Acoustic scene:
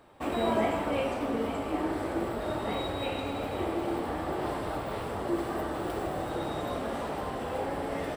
subway station